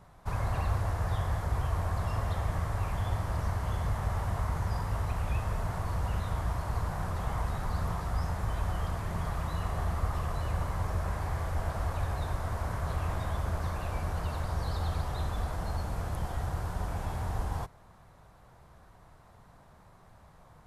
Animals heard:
Common Yellowthroat, Gray Catbird